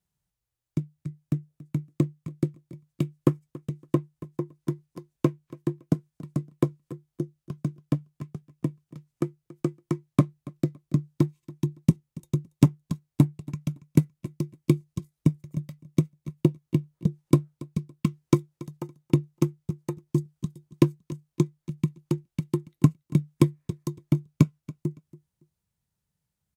bongo thing short
short sample of a bongo like device sounds with various drum patterns
bongos, rhythm, percussion, drum